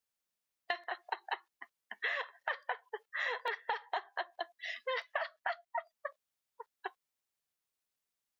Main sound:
laughter